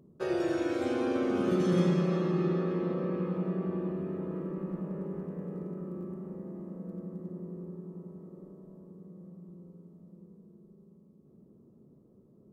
piano harp down 4
Grand piano harp glissando recorded on Logic Pro using a Tascam US-122L and an SM58
pluck, magical, harp, piano, glissando